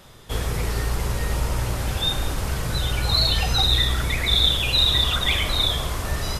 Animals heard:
Sulphur-breasted Bushshrike, White-browed Robin-Chat